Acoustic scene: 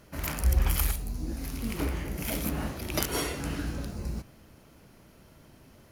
restaurant